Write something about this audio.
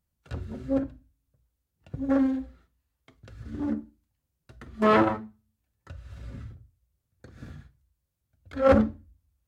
Pushing Pulling Chair Table Wooden Furniture Across Floor Squeak Pack
Chair, Concrete, Dining-Room, Domestic, Foley, Furniture, Hard, House, Kitchen, Lounge, Moving, Pulling, Push, Pushing, Slide, Squeak, Tug, Wooden, Wooden-Chair, Wooden-Table